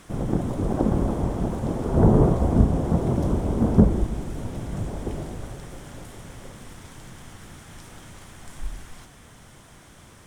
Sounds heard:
thunder, rain, water, thunderstorm